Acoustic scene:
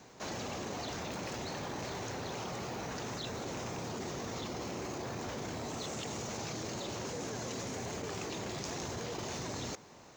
park